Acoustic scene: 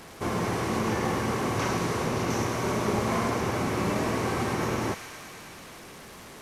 cafe